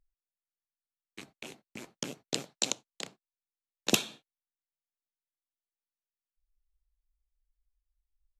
23. Disparo flecha
disparo fleca foley
arms, shoot